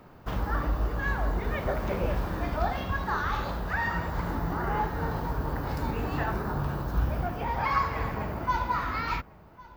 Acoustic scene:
residential area